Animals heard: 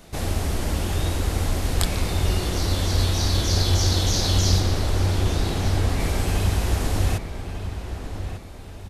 Eastern Wood-Pewee, Ovenbird, Wood Thrush